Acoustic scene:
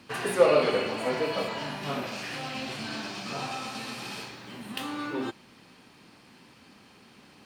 crowded indoor